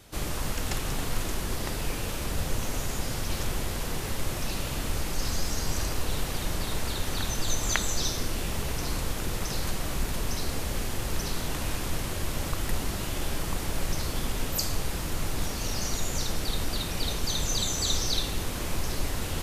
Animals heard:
American Redstart, Least Flycatcher, Ovenbird